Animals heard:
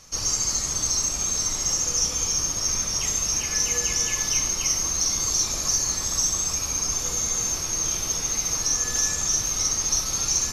Cinereous Tinamou, Gray-fronted Dove, Great Antshrike, Undulated Tinamou, White-winged Becard